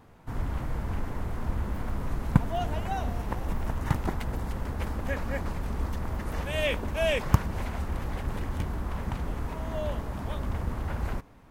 Football match amateur. Traffic in the background. Shoot. Some Birds.
20120129